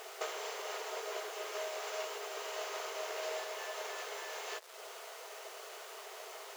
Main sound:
fan